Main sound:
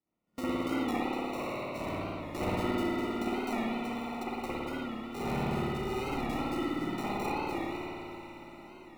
laughter